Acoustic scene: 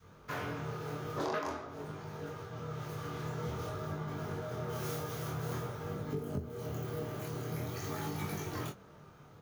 restroom